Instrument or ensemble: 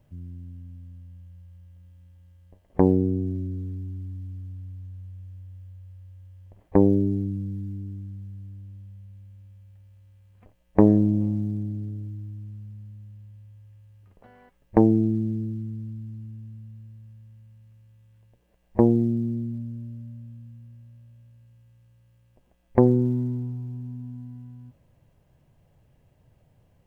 electric guitar